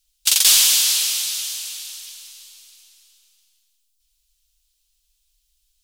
Tonic Rattling
This is a rattling noise sample. It was created using the electronic VST instrument Micro Tonic from Sonic Charge. Ideal for constructing electronic drumloops...